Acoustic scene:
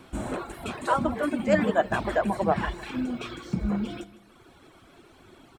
restaurant